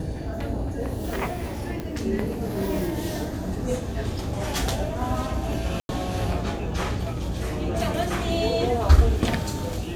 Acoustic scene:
crowded indoor